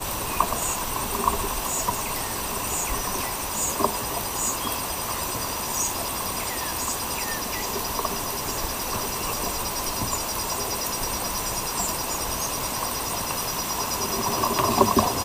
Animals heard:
African Emerald Cuckoo